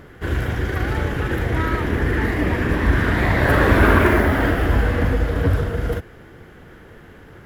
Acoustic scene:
residential area